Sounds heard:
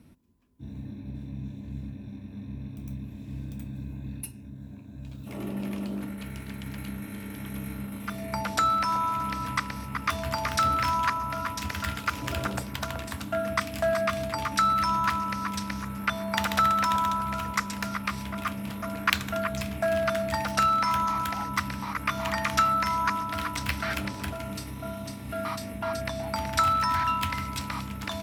coffee machine, keyboard typing, phone ringing